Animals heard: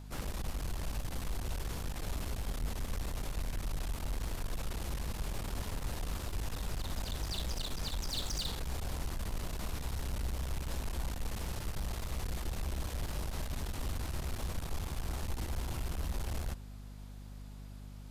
Ovenbird